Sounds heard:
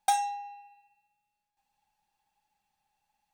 bell